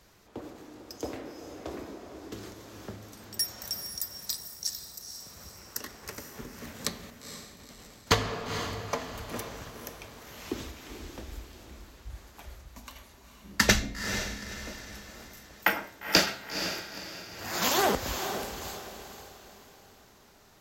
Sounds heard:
door open close, footsteps, keychain